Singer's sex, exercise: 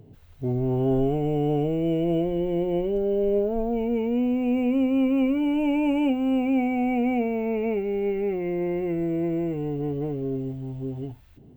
male, scales